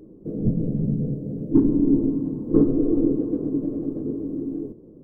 Synthetically made sound with reverbs and filtered. Enjoy!